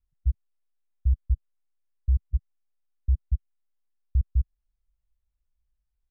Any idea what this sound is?
Firstly, I decided to generate a click track. I kept only two clicks, and I changed the pitch of each one (deep for both, and one a bit deeper than the other). I also eased the high-pitched and highlighted the low-pitched.
I deleted a little silence moment which was between the clicks, in order to have a rhythm similar to heartbeat.
Finally, periodically, I repeatedly duplicated this clicks.